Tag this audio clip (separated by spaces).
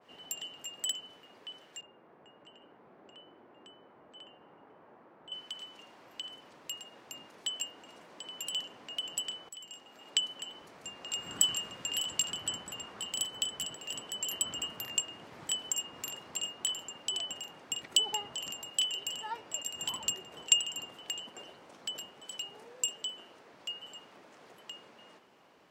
gusts chimes wind windchimes